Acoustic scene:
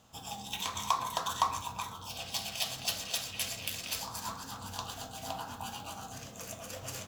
restroom